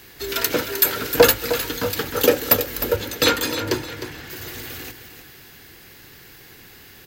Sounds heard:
cutlery dishes, phone ringing, running water